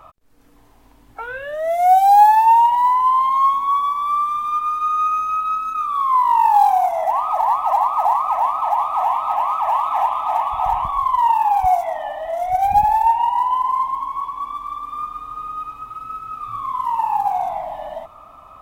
Police siren remix
Police sirens I used for "Last Badge Shining_preview", one of my story-ideas turned audio.
The base file IS manually recorded by me, on a chromebook R13 (yes, I am poor, yes, I am ex-homeless), and I ran it thru several legally free APPS to filter, balance, add flat equalizer, and increase loudness.
I expect all of you to be able of file-conversion.
siren, alarm